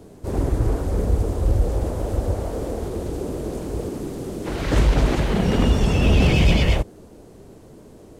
Thunder, Glass Smash, Storm Sounds
This is a thunder storm I made for the show I was in. It took me ages to make it.